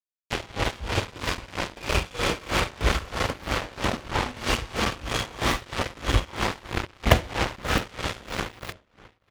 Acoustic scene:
subway station